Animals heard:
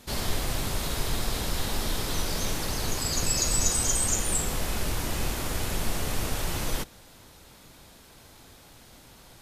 Blackburnian Warbler, Ovenbird, Pine Warbler, Red-breasted Nuthatch